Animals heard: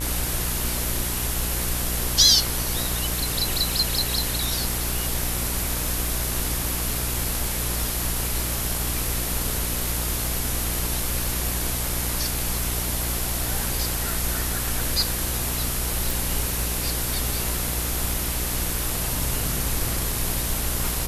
Hawaii Amakihi